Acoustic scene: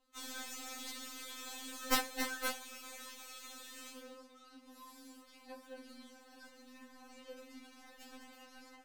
cafe